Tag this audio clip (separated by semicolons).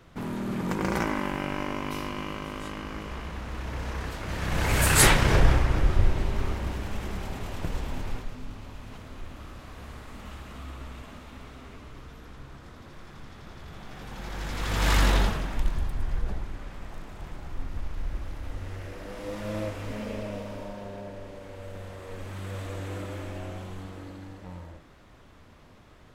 road; traffic; street; cars